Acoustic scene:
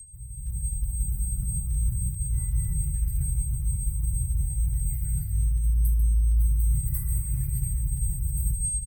subway station